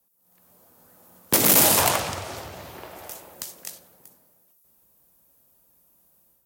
2nd explotion recorded for a conceptual artist, less reverb/ 2da explosion grabada para una artista conceptual, tiene menos reverb.
bomb, boom, detonation, explosive, explotion